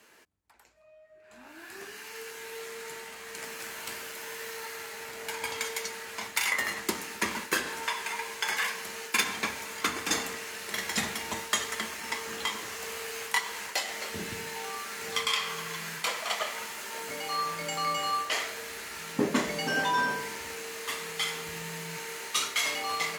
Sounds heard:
cutlery dishes, phone ringing, vacuum cleaner